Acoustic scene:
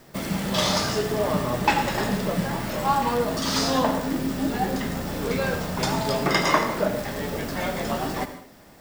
restaurant